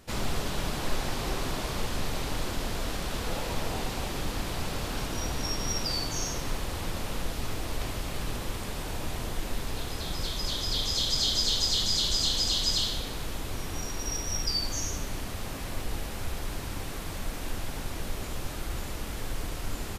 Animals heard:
Black-throated Green Warbler, Ovenbird